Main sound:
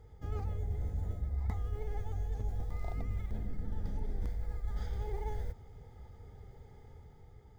mosquito